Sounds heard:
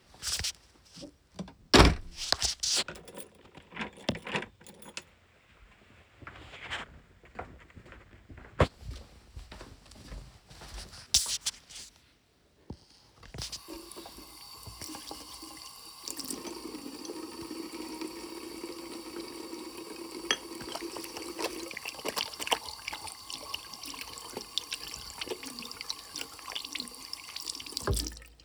cutlery dishes, door open close, footsteps, keychain, running water